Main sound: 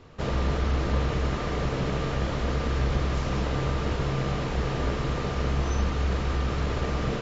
fan